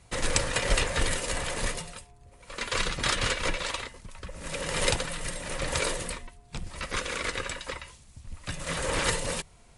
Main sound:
lawn mower